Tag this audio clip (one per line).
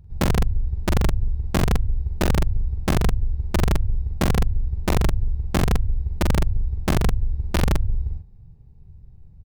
heart
heartbeat
body